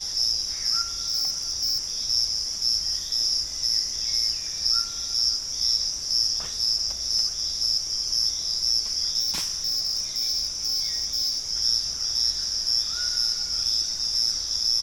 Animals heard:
Black-faced Antthrush, Gray Antbird, Hauxwell's Thrush, Piratic Flycatcher, Plumbeous Pigeon, Thrush-like Wren, White-throated Toucan, unidentified bird